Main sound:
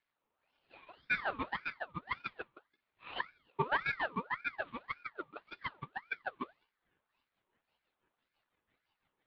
laughter